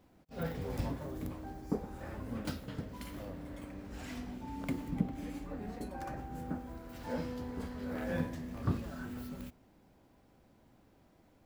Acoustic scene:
restaurant